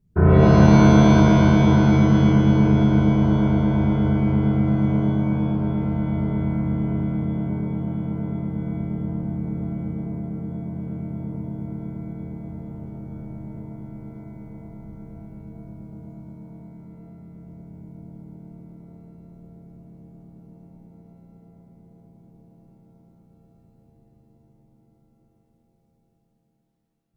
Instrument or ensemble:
grand piano